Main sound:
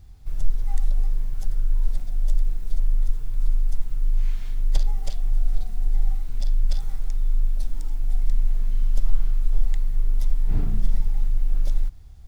mosquito